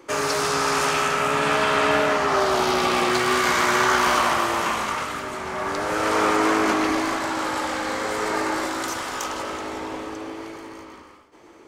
snowmobiles pass by nearby short